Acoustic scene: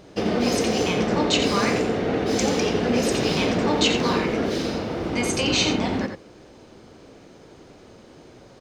subway